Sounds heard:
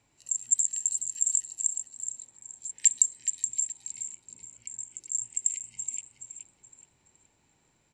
bell